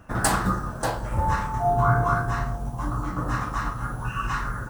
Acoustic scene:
elevator